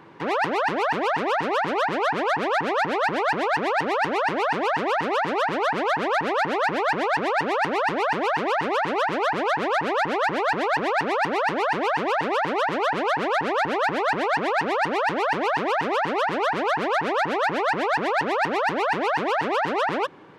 Cartoon-like siren recreated on a Roland System100 vintage modular synth.
cartoon, sci-fi, siren, Synthetic